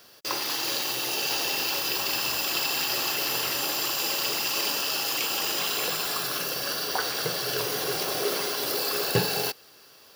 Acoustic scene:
restroom